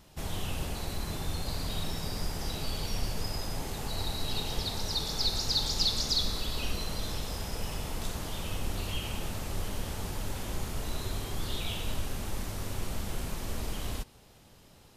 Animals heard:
Eastern Wood pewee, Ovenbird, Red-eyed Vireo, Winter Wren